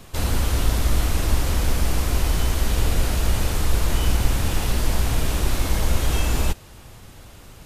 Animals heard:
Golden-crowned Kinglet, Wood Thrush